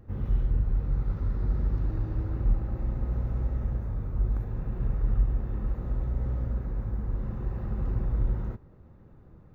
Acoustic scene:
car